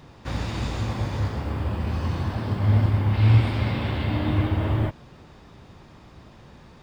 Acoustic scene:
residential area